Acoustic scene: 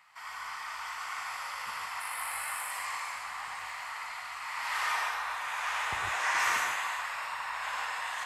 street